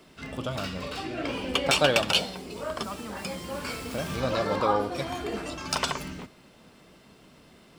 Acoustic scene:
restaurant